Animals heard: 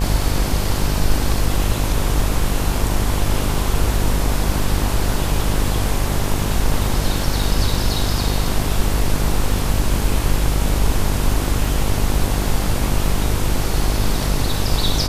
Ovenbird